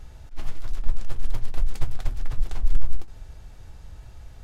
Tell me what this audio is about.
Making the fabric of the umbrella put some force against the air.